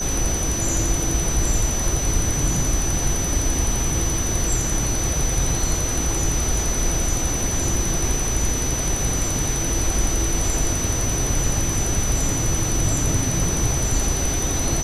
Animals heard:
unidentified bird